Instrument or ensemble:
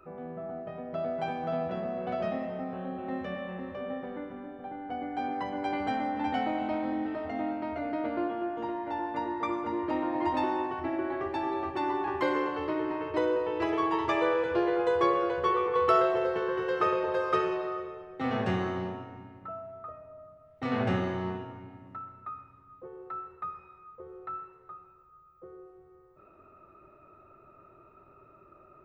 solo piano